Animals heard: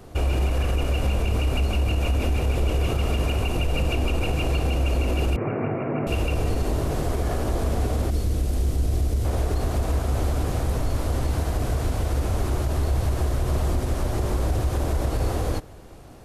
Northern Flicker